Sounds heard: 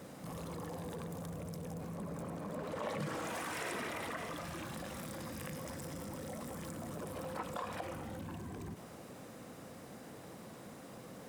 trickle and dribble, waves and surf, splash and splatter, liquid, pour, ocean, water